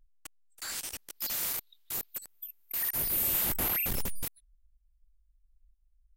Results from running randomly-generated neural networks (all weights in neuron connections start random and then slowly drift when generating). The reason could be input compression needed for network to actually work. Each sound channel is an output from two separate neurons in the network. Each sample in this pack is generated by a separate network, as they wasn’t saved anywhere after they produce a thing. Global parameters (output compression, neuron count, drift rate etc.) aren’t the same from sample to sample, too.
glitch, lo-fi, digital, noise, harsh, neural-network, random